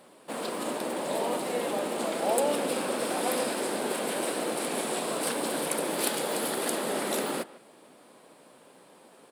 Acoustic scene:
residential area